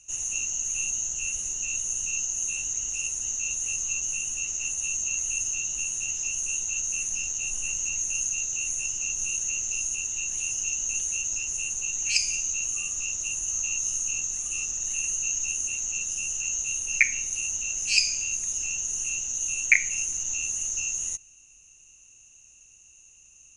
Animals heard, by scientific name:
Dendropsophus minutus, Pithecopus azureus